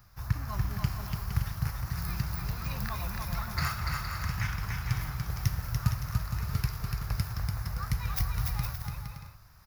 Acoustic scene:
park